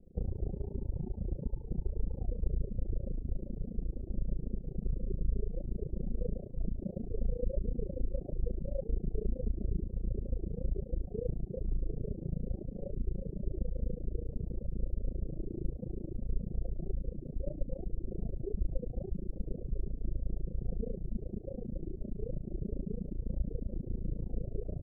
161125-002americanfootball-mono-mxl4000
American football in Lexington, Kentucky.
school, crowd, football, high